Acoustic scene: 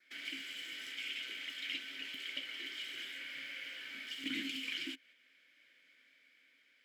restroom